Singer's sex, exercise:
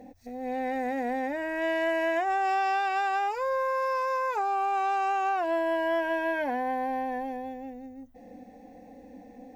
male, arpeggios